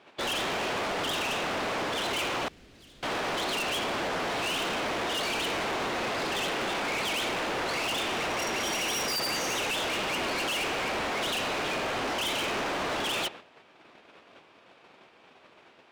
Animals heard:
Black-throated Green Warbler, Great Crested Flycatcher, Red-eyed Vireo